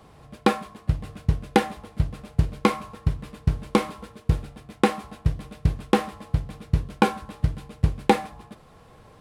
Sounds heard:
drum, drum kit, percussion, musical instrument, music